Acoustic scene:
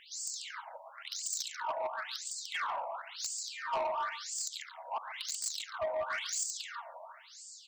restaurant